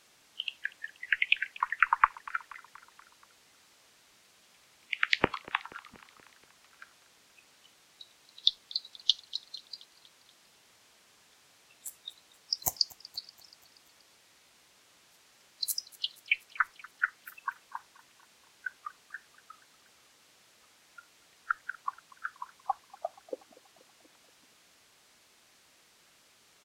Bats in East Finchley 9 July 2017
Microphone: Magenta Bat5
Recorder: Olympus LS10
Processing: Audacity
Location: East Finchley
Bat species: Unknown
Bats, nature, Wildlife